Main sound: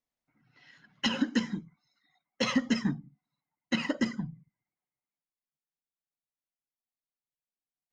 cough